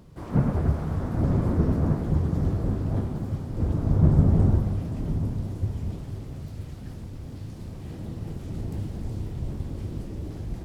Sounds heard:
thunder, thunderstorm